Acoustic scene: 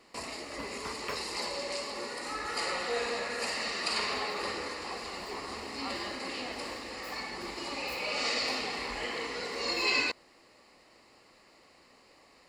subway station